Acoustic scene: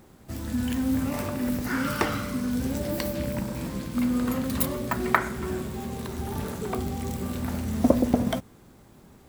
restaurant